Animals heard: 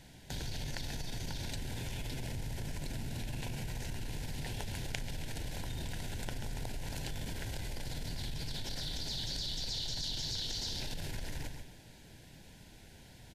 Ovenbird, Red-eyed Vireo